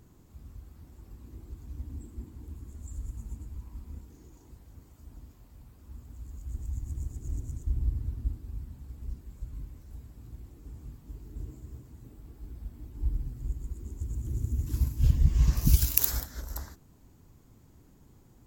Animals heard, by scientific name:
Pseudochorthippus parallelus